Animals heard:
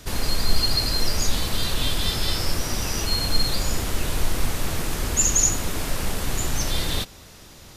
Black-capped Chickadee, Black-throated Green Warbler, Yellow-rumped Warbler